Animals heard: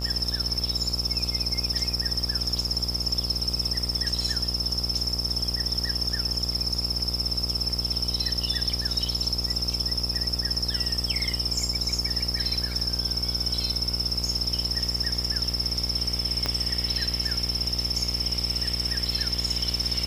African Bare-eyed Thrush, Red-chested Cuckoo